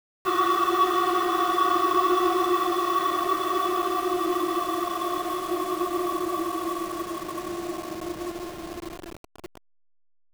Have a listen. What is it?
Creepy atmosphere that builds both suspense and drama.
Another great sound to pair with would be this awesome creation by brian1967